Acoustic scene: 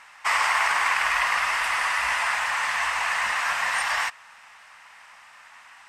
street